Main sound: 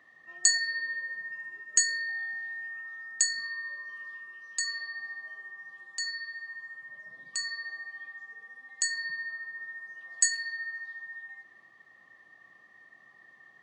doorbell